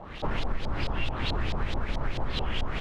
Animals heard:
Red-eyed Vireo